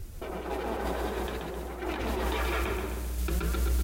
abyss ambience2
Me Scratching A Knife! But It’s In Kid’s Bedroom I Grabbed The Knife In The Kitchen
Abyss, Ambience, Dark, Darkness, Horror, Outer-Space, Pads, Scary